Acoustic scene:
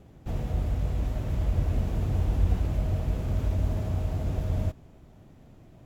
bus